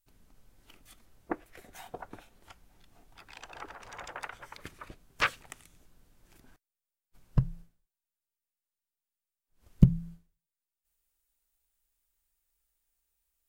Book Pack
The sounds of a large leatherbound book.
Actions:
1. Picking up
2. Flipping page one by one
3. Flipping through multiple pages
4. Closing the book
book, closing, page, pick, turn